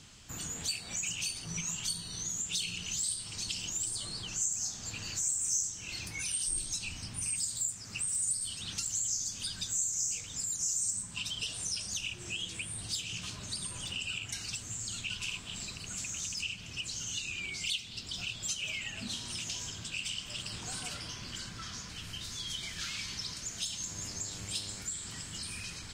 Birds Chirping on a Tree 2
Recorded the birds chirping on the tree just outside my window, cleaned it as best as I could but still some city sounds (construction, planes etc.) is audible.
Bird, Birds, Chirping, City, Environmental, field-recording